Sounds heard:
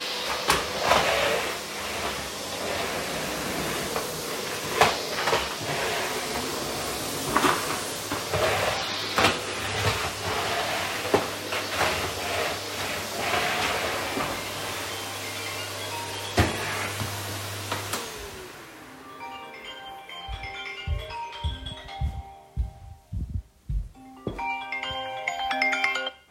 footsteps, phone ringing, vacuum cleaner